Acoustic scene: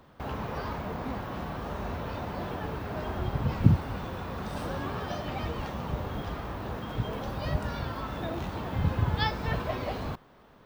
residential area